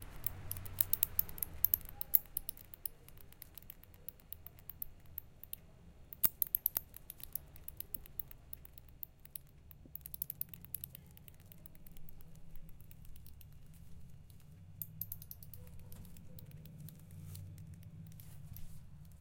bat house
A bat trapped in my home for a while
bat, home, night